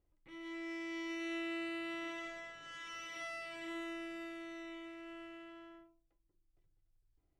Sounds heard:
bowed string instrument, musical instrument, music